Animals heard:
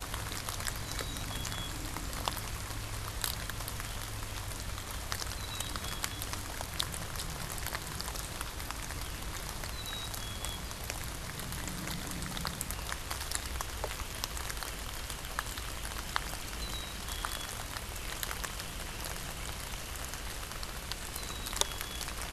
Black-capped Chickadee